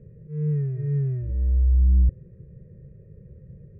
130 super grumble bass 04
super sub grumbly bassline